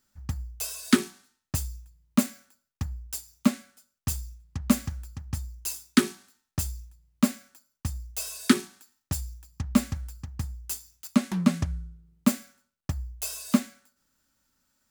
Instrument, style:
drum kit, funk